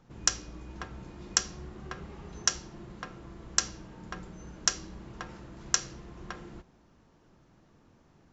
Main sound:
valve